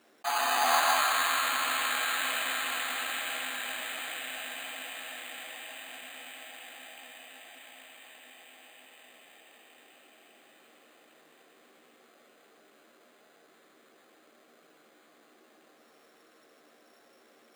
Rev Cymb 18 reverb
Reverse Cymbals
Digital Zero
metal, cymbals, reverse, echo